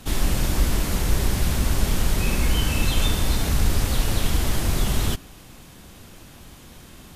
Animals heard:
Swainson's Thrush, Unknown